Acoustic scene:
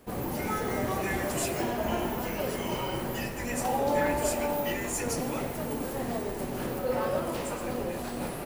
subway station